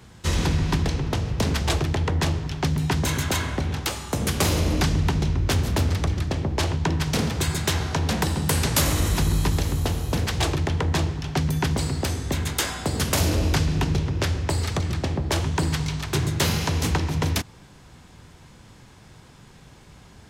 Action Percussion Ensemble 1 The Division (110 BPM)
Action Percussion Ensemble Inspired from The Video Game "Tom Clancy's The Division".
loop, action-percussion, drums, percussion-loop, 110-bpm, hollywood, rhythmic, cinematic-percussion